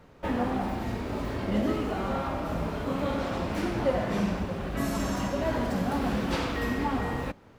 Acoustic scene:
cafe